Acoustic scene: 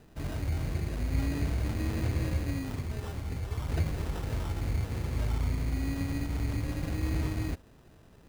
bus